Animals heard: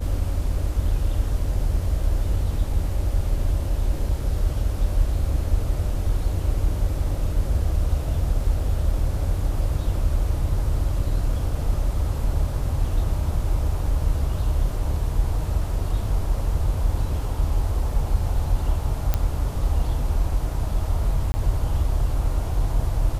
Red-eyed Vireo